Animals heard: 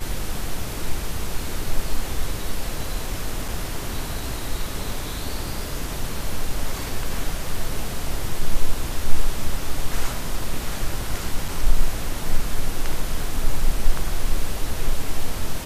Black-throated Blue Warbler, Winter Wren